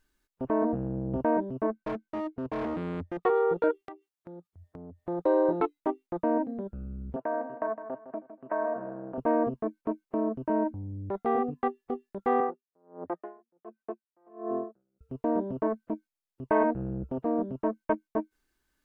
Song1 RHODES Do 4:4 120bpms
120, Chord, Do, HearHear, Rhodes, beat, blues, bpm, loop, rythm